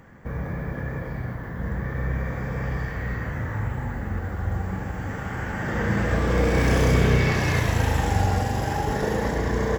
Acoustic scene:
residential area